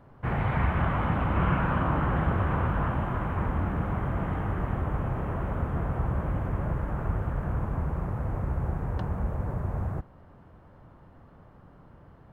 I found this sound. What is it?
Landing jet aircraft pass / Matkustajakone ohi laskussa
Date/aika: 2009
Place/paikka: Helsinki-Vantaa Airport / letokenttä
laskeutuminen, ohittaminen, jet, airplane, lentokone, suihkukone, landing, matkustajakone, pass, plane, laskeutuu, passing, aircraft, ohittaa